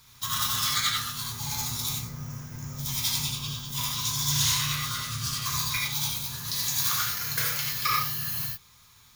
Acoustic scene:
restroom